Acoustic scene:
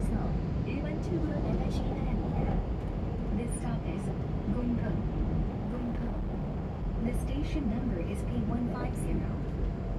subway